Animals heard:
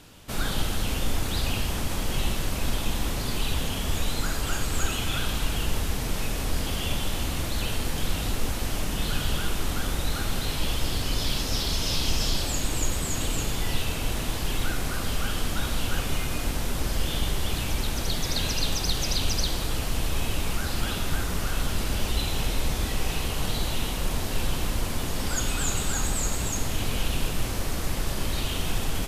American Crow, Black-and-white Warbler, Eastern Wood pewee, Ovenbird, Red-eyed Vireo, Wood Thrush